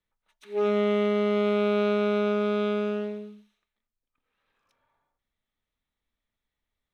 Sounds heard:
wind instrument and woodwind instrument, musical instrument, music